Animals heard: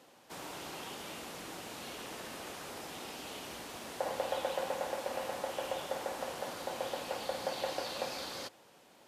Ovenbird, Red-eyed Vireo, Yellow-bellied Sapsucker